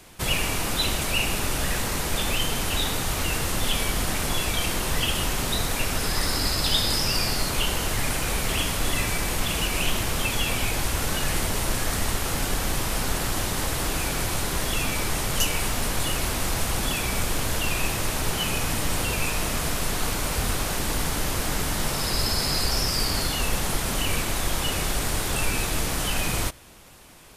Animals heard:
American Robin, Black-headed Grosbeak, Orange-crowned Warbler